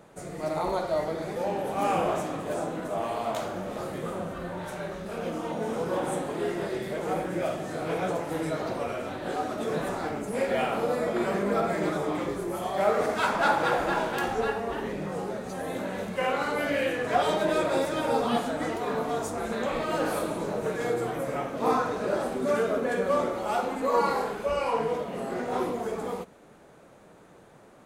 A recording of a Bar in Maboneng, South Africa. Interior Ambience - Night - Busy.
Voices of mostly african males talking and drinking